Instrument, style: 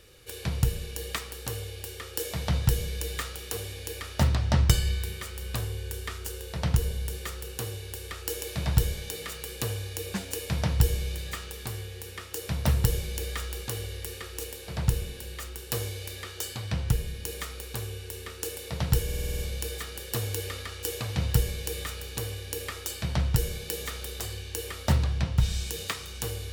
drum kit, latin